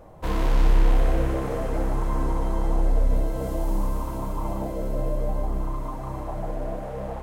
Space Ambient Voyage
Slow, yet powerful, wandering through the space
synth, sci-fi, laser, stars, effect, drone